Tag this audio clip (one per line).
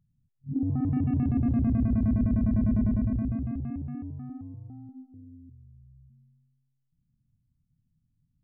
ambient
rare
pd
analog
experimental
idm
modular
puredata